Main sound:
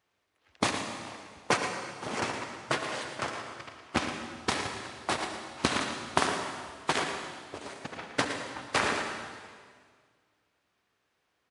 footsteps